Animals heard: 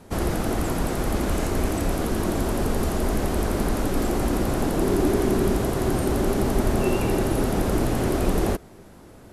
Tufted Titmouse